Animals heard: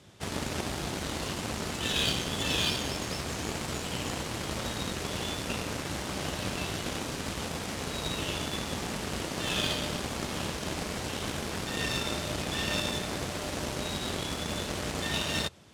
Black-and-white Warbler, Black-capped Chickadee, Blue Jay, Blue-headed Vireo